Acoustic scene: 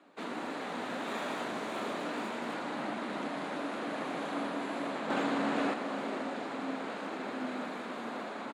street